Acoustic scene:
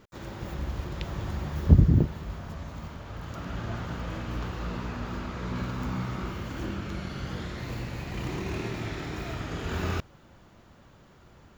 street